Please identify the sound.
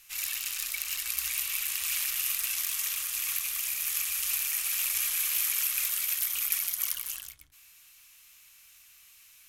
perc-rain-shacker-long
Long rain-shaker sounds, recorded at audio technica 2035. The sound was little bit postprocessed.
perc, percs, shacker